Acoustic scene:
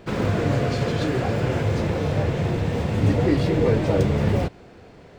subway